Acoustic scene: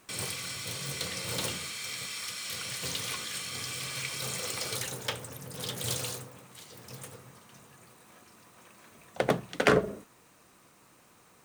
kitchen